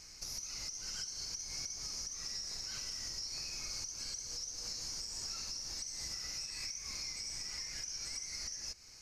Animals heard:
Dusky-throated Antshrike, Gray-fronted Dove, Hauxwell's Thrush, Paradise Tanager, Red-bellied Macaw